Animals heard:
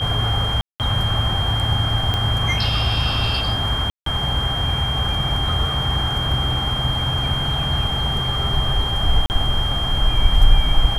Baltimore Oriole, Red-winged Blackbird, Tufted Titmouse